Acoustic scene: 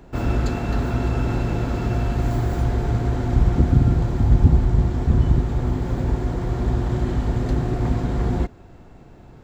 subway